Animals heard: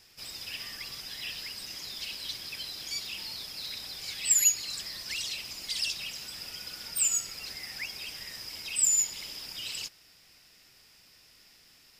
Southern Black-Flycatcher, White-browed Sparrow-Weaver